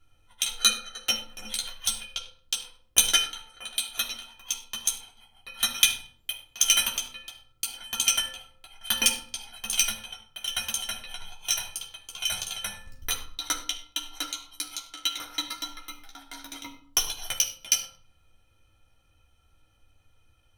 Metal Canteen Rattle 001
The sound of a canteen or another type of metal container being rattled around or something rattling inside of it.
jingle, jug